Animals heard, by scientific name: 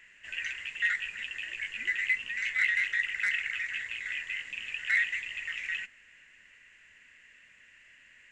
Boana bischoffi, Leptodactylus latrans, Physalaemus cuvieri, Sphaenorhynchus surdus